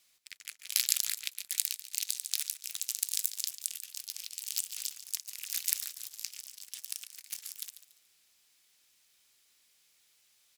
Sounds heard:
crumpling and crinkling